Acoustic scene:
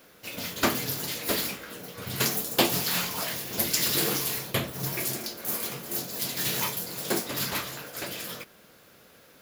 restroom